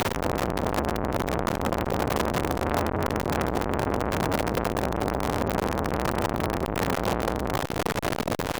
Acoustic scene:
park